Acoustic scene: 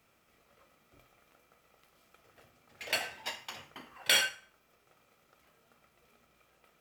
kitchen